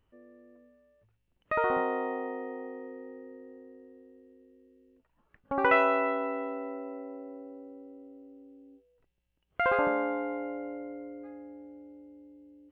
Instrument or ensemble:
electric guitar